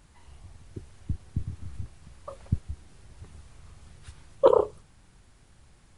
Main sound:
cat meow